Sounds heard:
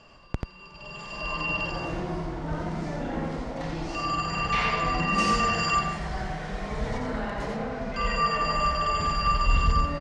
telephone, alarm